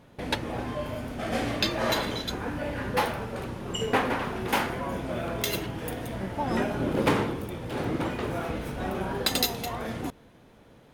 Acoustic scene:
crowded indoor